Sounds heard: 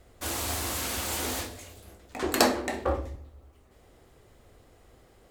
bathtub (filling or washing), domestic sounds and home sounds